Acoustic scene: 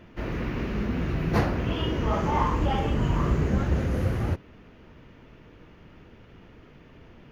subway station